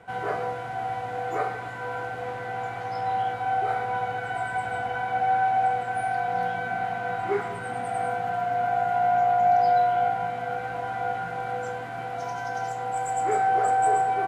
Civil Defense Tornado Sirens and Dogs Howl
Birds are chirping and a light breeze blows. Church bells can be faintly heard in the background. Then, starting with a low moan and rising to a high-wail, the civil defense (or tornado warning or air-raid or tsunami warning) sirens sound as the horn rotates and creates a doppler effect. The dogs in the neighborhood begin to howl and bark along. Sirens continue for several minutes until everything returns to normal.
air-raid, bark, civil-defense, defense, disaster, dog, emergency, howl, raid, signal, tornado, tsunami